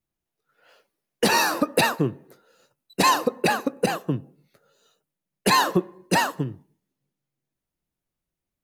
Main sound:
cough